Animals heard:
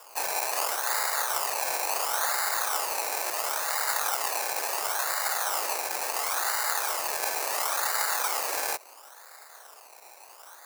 Eastern Towhee